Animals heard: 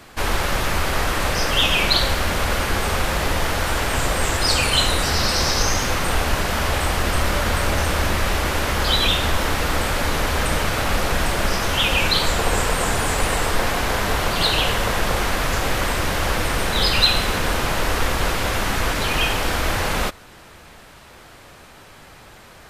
Black-throated Blue Warbler, Blackburnian Warbler, Red-eyed Vireo